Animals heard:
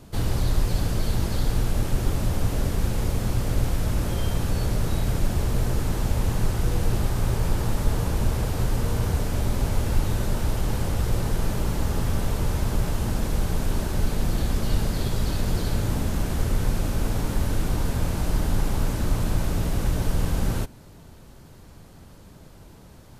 Hermit Thrush, Ovenbird